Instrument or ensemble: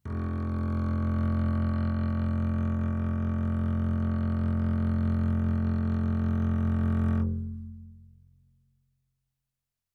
contrabass